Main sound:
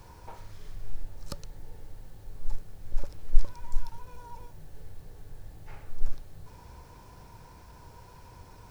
mosquito